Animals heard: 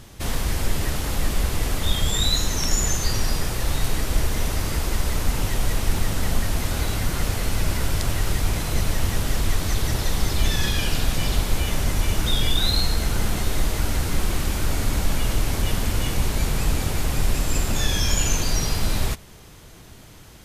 Blue Jay, Brown Creeper, Eastern Wood pewee, Ovenbird, Red-breasted Nuthatch, Unknown